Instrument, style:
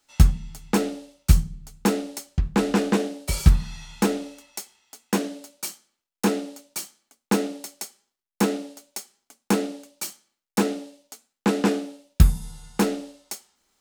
drum kit, rock